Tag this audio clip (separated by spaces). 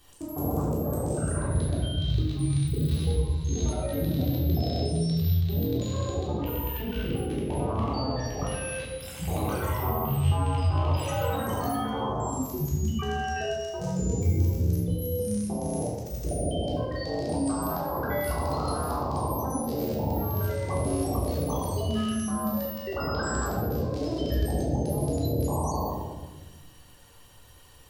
algorithmic-music chaotic computer-generated deterministic pure-data synthesis